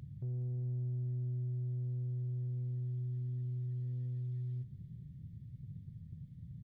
Dist Chr G rock
E (6th) string 3rd fret, A (5th) string 2nd fret. Down strum.
chords, distorted-guitar, guitar, guitar-chords, distortion, rhythm-guitar, distorted, rhythm